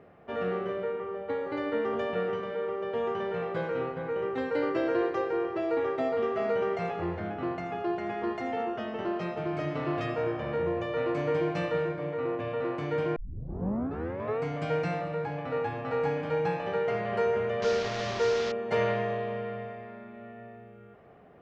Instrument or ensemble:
solo piano